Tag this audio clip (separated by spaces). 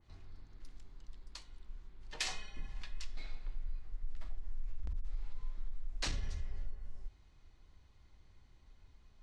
close foley opening open Door ambient metal ambience closing